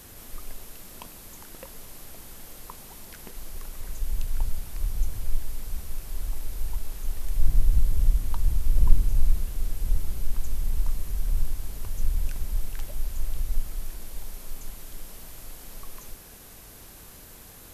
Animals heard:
White-crowned Sparrow